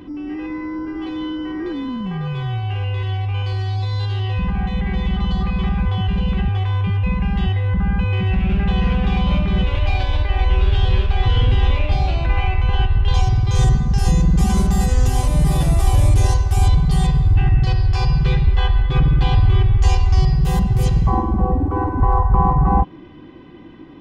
Monotribe and Prophet 08 Jam 2 (Dub etc)
Youssef and Rutger having fun with analogue synths.
analog, analogue, arp, arpeggiator, arpeggio, beat, drone, dub, dubstep, experimental, freestyle, jam, minimal-music, noise, psychedelic, sci-fi, science-fiction, space, spacesynth, synth, synthesizer, trip, trippy